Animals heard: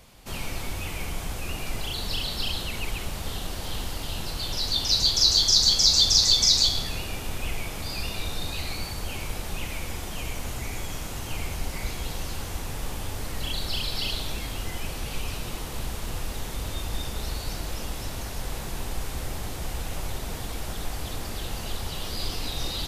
American Robin, Black-and-white Warbler, Black-throated Blue Warbler, Chestnut-sided Warbler, Eastern Wood pewee, Mourning Warbler, Ovenbird